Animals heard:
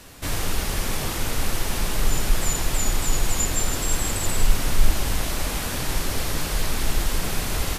Golden-crowned Kinglet